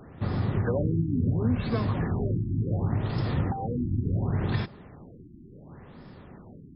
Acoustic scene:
car